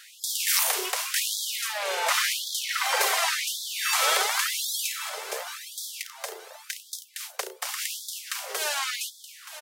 Inspirational Loop
I created these perfect loops using my Yamaha PSR463 Synthesizer, my ZoomR8 portable Studio, Guitars, Bass, Electric Drums and Audacity.
All the music on these tracks was written by me. All instruments were played by me as well. Inspiration
House, Music, Bass, Blues, EDM, Guitar, Rap, Keyboards, Country, Synth, Free, Classic, Beats, Dub, Traxis, Jam, Dubstep, Techno, Backing, Loops, Grunge, Rock, BPM